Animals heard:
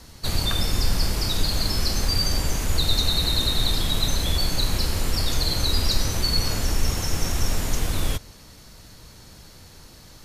Winter Wren